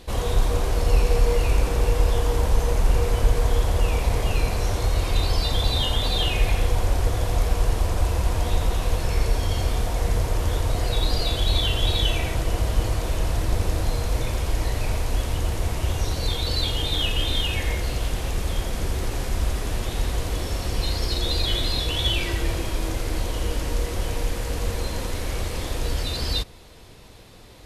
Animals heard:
Gray Catbird, Tufted Titmouse, Veery